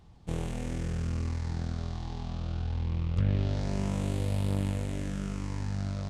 UH Pad 001
Hard growling lead synth sound (NOT a pad as the title suggests). Tweaked from the Zebra synth.
hard, synth, electronica, lead